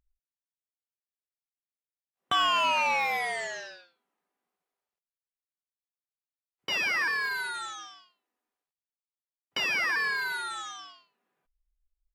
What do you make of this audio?
Synth descending tones, glitchy
Synth-generated descending tones, some glitchy, resonant and sharp.
descending, electronic, error, sound-design, tones, computer, synth, electro, glitchy